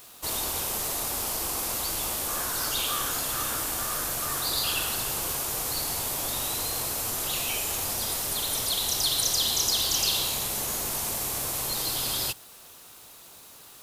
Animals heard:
American Crow, Eastern Wood pewee, Ovenbird, Red-eyed Vireo